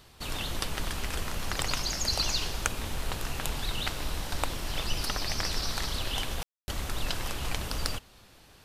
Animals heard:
Chestnut-sided Warbler, Red-eyed Vireo